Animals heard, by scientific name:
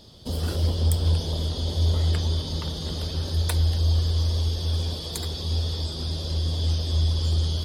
Psaltoda plaga